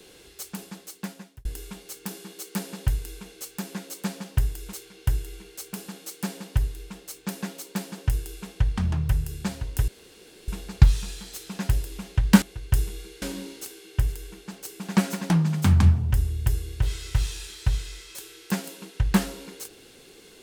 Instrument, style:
drum kit, jazz